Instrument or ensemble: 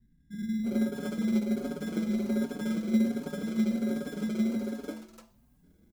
snare drum